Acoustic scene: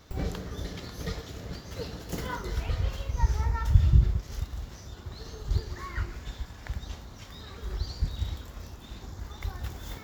park